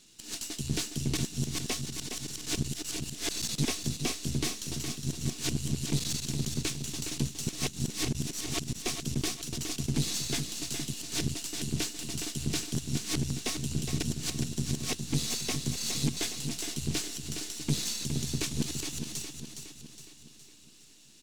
walking backwards.R
random reversals throughout this amen loop....made in pro tools